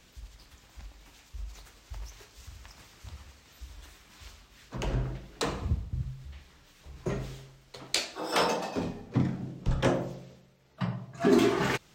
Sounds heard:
door open close, footsteps, light switch, toilet flushing